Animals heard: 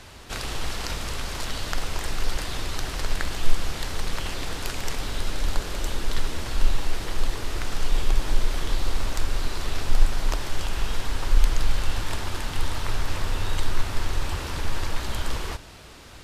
Red-eyed Vireo